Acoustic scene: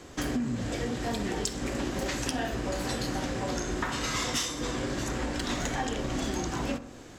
restaurant